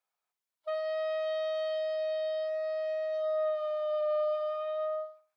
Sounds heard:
wind instrument and woodwind instrument, musical instrument, music